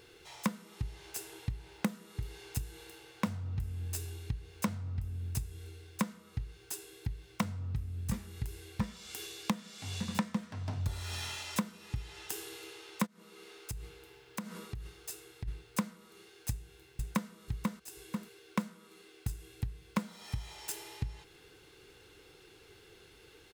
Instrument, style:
drum kit, rock